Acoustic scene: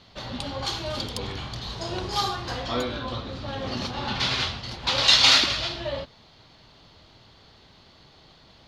restaurant